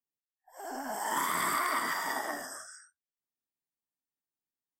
Zombie Growl 1
I recorded this sound (of myself) using audacity. It is a simple zombie sound effect, a growl.
137, Creature, Dead, Growl, Growling, Horror, Monster, Scary, Snarl, Snarling, Undead, Zombie